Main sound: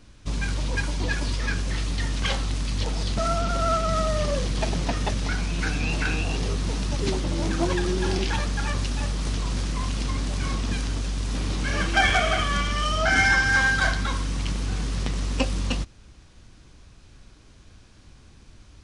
rooster crow